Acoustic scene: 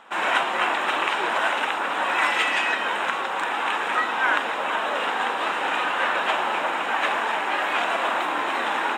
park